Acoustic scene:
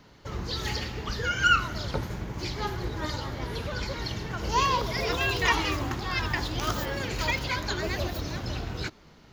park